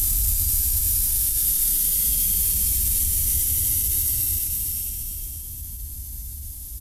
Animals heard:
Erckel's Francolin, Hawaii Amakihi, Red-billed Leiothrix